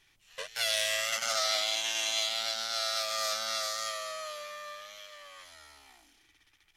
Small motor against cardboard. Sounds like a drill of some type.
dentist, drill, drilling